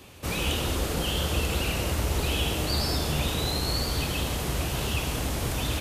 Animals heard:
Eastern Wood pewee, Red-eyed Vireo, Scarlet Tanager